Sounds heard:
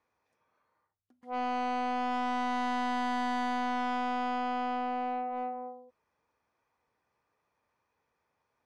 wind instrument and woodwind instrument, musical instrument, music